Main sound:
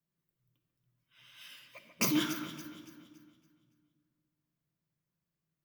sneeze